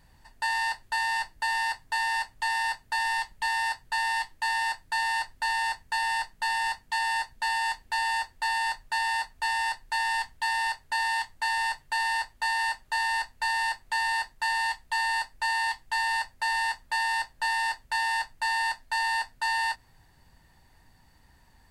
Alarm Clock 1
A recording of my Alarm Clock going off. I used my H4N Zoom Recorder to catch this repetitive, loud, and annoying sound that is sure to wake you up in the morning.
Alarm, Annoying, Clock, Loud, Morning, Repetition, Repetitive, Sharp, Wake, Waking